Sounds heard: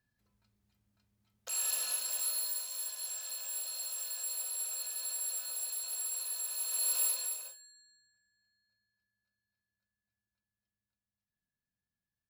alarm, clock, mechanisms